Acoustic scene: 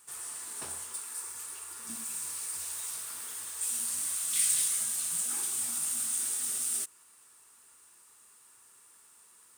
restroom